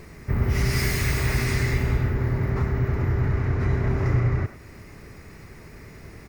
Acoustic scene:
bus